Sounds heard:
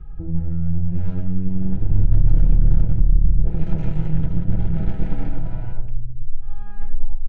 squeak